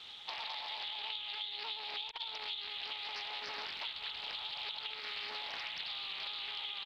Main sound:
mosquito